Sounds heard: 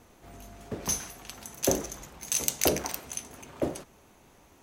footsteps, keychain